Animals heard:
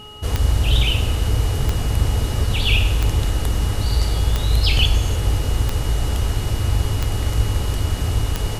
Eastern Wood-Pewee, Red-eyed Vireo